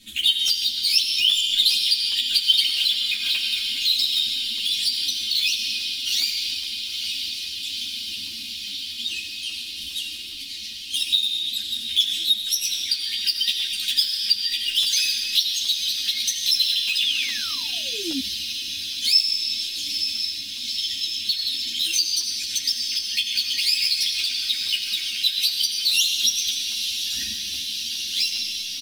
birds-inbigcage
Sound of birds in a cage
Own recording, zoom H4N